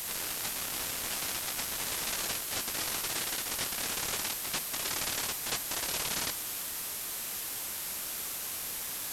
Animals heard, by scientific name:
Barbitistes fischeri